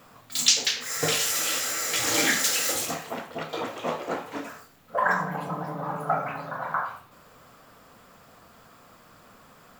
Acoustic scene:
restroom